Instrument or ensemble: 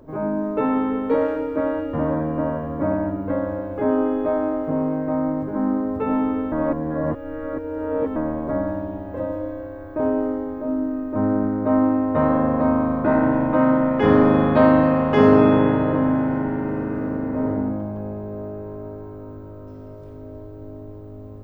solo piano